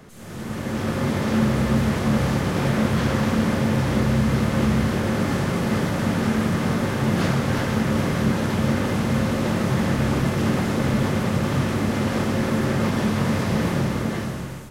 Background noise I
Background noise at Tallers building, vending machine area.